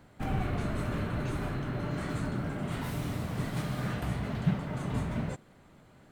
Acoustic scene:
bus